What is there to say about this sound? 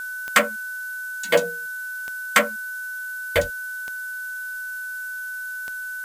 60 seconds of a Grandfather Clock. I needed a clean sample of a Grandfather clock. The result is a Hi-Fi crystal-locked version of the original recording by daveincamas. I particularly like some of the extra sounds from the mechanism. Thanks for the original sample Dave!